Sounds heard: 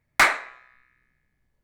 clapping, hands